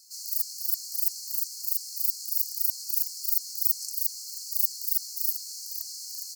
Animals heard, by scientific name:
Platycleis albopunctata